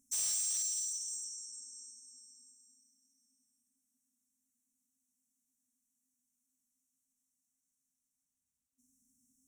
SC08inZilEFX1-Bw-v10
A 1-shot sample taken of an 8-inch diameter Zildjian EFX#1 Bell/Splash cymbal, recorded with an MXL 603 close-mic
and two Peavey electret condenser microphones in an XY pair.
Notes for samples in this pack:
Playing style:
Bl = Bell Strike
Bw = Bow Strike
Ed = Edge Strike